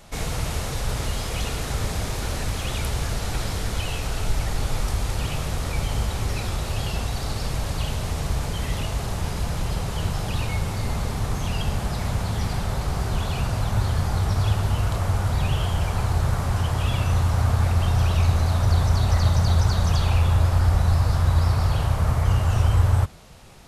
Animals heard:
American Goldfinch, Common Yellowthroat, Gray Catbird, Ovenbird, Red-eyed Vireo